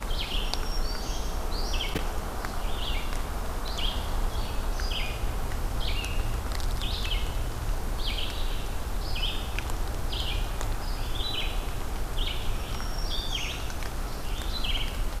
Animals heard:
Black-throated Green Warbler, Red-eyed Vireo